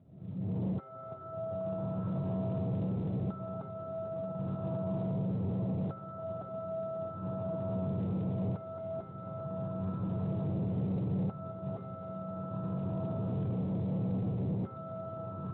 China bowl 12.25.2011
China bowl sample, me thumping the side with my finger. recorded on cell phone.
bowl, china, field-recording